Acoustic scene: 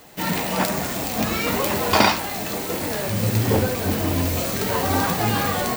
restaurant